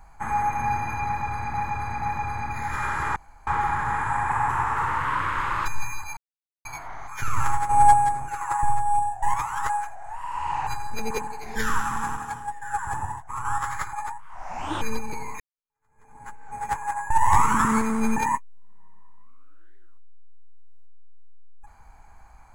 Space Radio Interference
Eery distant radio chatter from outer space. Or creepy haunting voices from another realm. Or... whatever comes to your mind.
Made with Reaktor 6, TG-8H by lazyfish, Output Movement, Eventide Blackhole Reverb. Processed with Ozone 4 in Logic Pro X.
science-fiction, futuristic, radio, between, demons, good, space, sci, science, ufo, alien, battle, fi, tech, epic, harry, wind, magic, potter, chatter, aliens, fiction, voice, sci-fi, evil